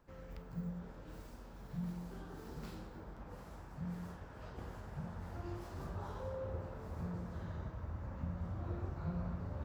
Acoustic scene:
cafe